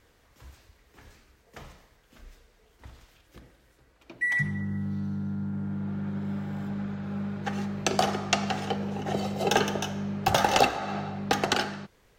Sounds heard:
cutlery dishes, footsteps, microwave